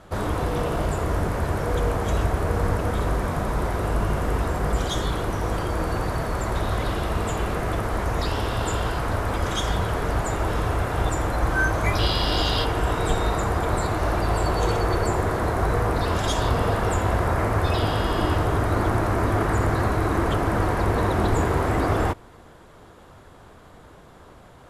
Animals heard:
Common Grackle, Red-winged Blackbird, Song Sparrow, Tufted Titmouse